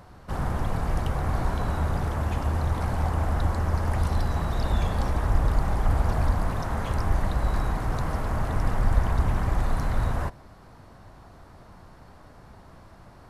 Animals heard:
Blue Jay, Common Grackle